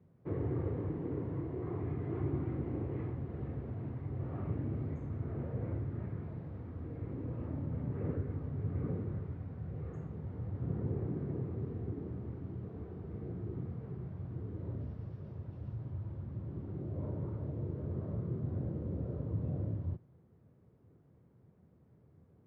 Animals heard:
unidentified bird